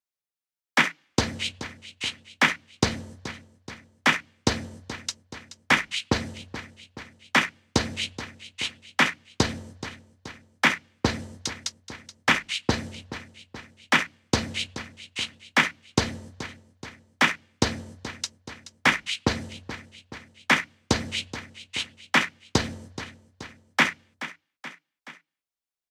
Hip Hop Drum Loop 16
Great for Hip Hop music producers.
hip, hop, loop, sample